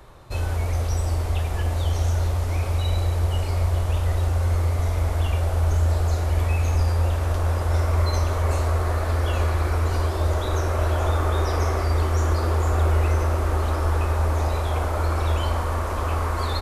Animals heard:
Gray Catbird